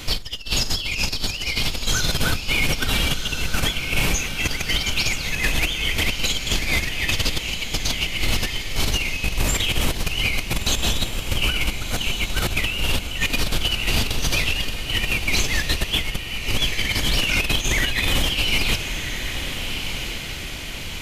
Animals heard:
American Crow, American Robin, Chestnut-sided Warbler, Ovenbird, Rose-breasted Grosbeak, Veery